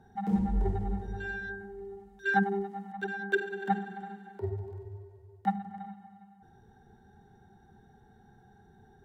vibraphone sequence
vibraphone processed samples remix
sequence, vibraphone, transformation